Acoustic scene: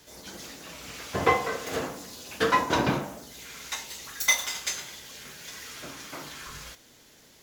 kitchen